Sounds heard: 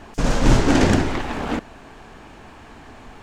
thunder, thunderstorm